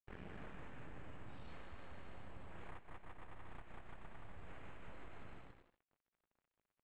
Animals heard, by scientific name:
Aleeta curvicosta